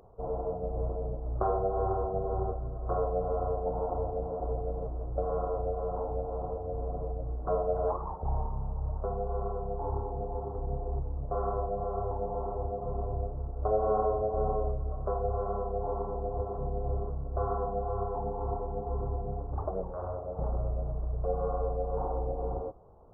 i try to make dark space by electric guitar....
Slow, Down, guitar